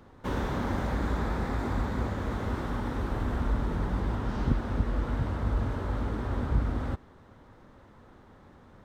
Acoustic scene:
street